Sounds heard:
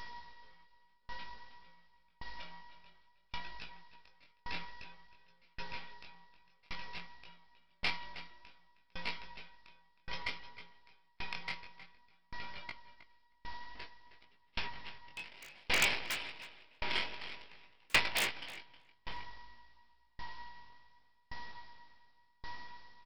phone ringing, wardrobe drawer open close